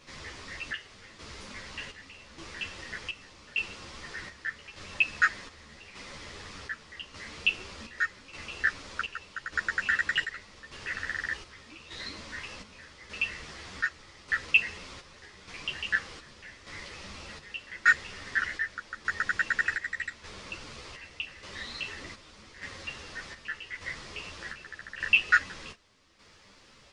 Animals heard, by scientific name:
Boana bischoffi, Dendropsophus minutus, Leptodactylus latrans, Sphaenorhynchus surdus